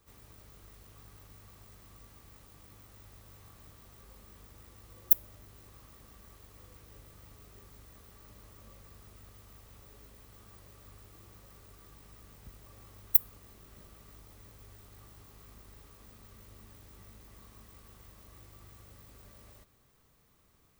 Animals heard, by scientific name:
Poecilimon ornatus